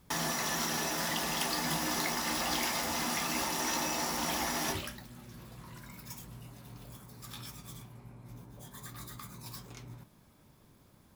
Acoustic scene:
restroom